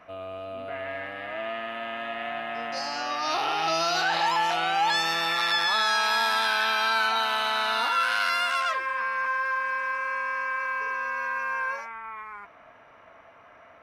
screaming voices weirdII
Three voices (2 males and 1 female) screaming weird.